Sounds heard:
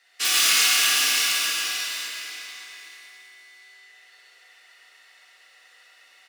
crash cymbal, hi-hat, cymbal, percussion, musical instrument, music